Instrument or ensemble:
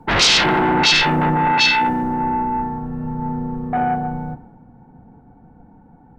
solo piano